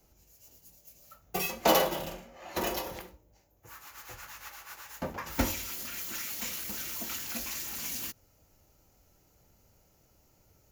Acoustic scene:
kitchen